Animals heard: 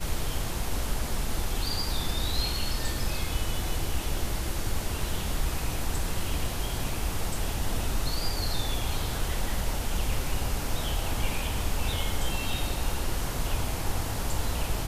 Eastern Wood pewee, Hermit Thrush, Ovenbird, Red-eyed Vireo, Scarlet Tanager